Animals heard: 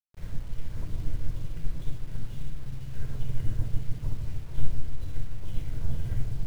Black-capped Chickadee, Red-eyed Vireo, Veery